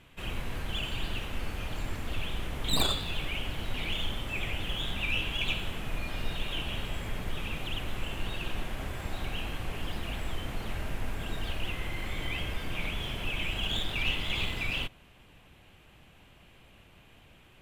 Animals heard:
Eastern Wood pewee, Hermit Thrush, Ovenbird, Red-eyed Vireo, Scarlet Tanager, Unknown